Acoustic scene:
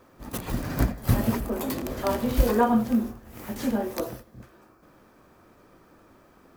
elevator